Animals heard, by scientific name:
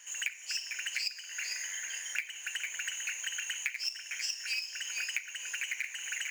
Dendropsophus minutus, Leptodactylus podicipinus, Pithecopus azureus